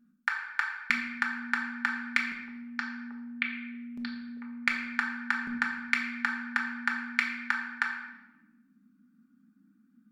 SIVALOGANATHAN Virginie 2019 2020 Time
For this track, I used a rhythm pist for ten seconds. Then in the middle I created a sound that I put the sound down to show that sometimes time can flies so fast for someone and slower for someone else.
rhythm, tictoc, time